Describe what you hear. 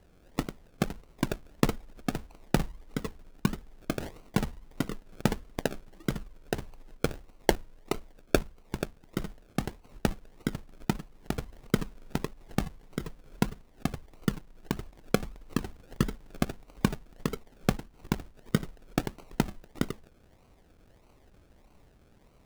Concrete Footsteps
Me walking as intensively as I can on the concrete floor of my garage in big boots. Intermittent sounds of cars and me struggling to breathe do leak through slightly but the sound is pretty clean overall if you're looking for a pronounced, stompy sound.
footstep, concrete, steps, foley, gritty, stone, pavement, walk, running, walking, boots, footsteps, step